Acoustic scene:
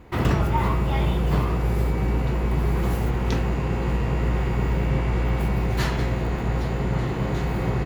subway